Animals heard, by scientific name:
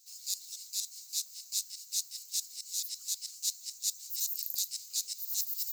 Platycleis affinis